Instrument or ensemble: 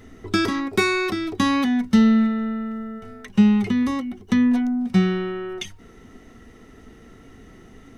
acoustic guitar